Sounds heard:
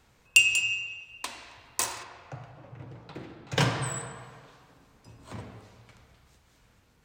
cutlery dishes, microwave